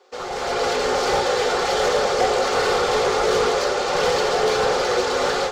culvert thru manhole cover
Monophonic recording of a storm sewer, heard through a small hole in a manhole cover on the street. Some minor EQ and editing.